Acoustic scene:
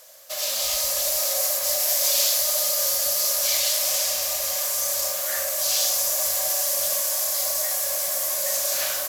restroom